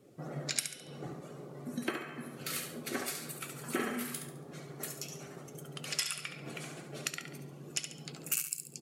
garlic press mincer